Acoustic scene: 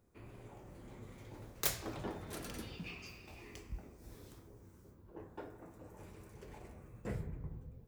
elevator